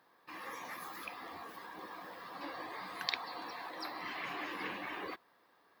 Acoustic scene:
residential area